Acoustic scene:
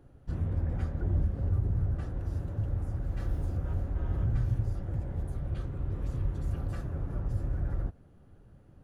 car